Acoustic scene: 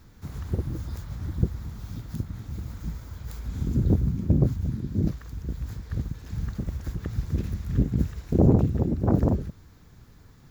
residential area